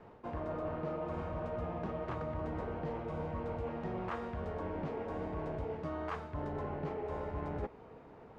Short loops 10 03 2015 4
made in ableton live 9 lite
- vst plugins : OddlyOrgan, Balthor,Sonatina choir 1&2,Strings,Osiris6,Korg poly800/7 - All free VST Instruments from vstplanet !
- midi instrument ; novation launchkey 49 midi keyboard
you may also alter/reverse/adjust whatever in any editor
gameloop game music loop games organ sound melody tune synth piano
piano, sound, organ, melody, game, tune, loop, games, synth, music, gameloop